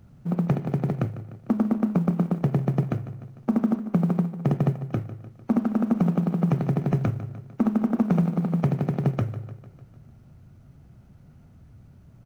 I was just playing this on one of my Roland TD7 patches.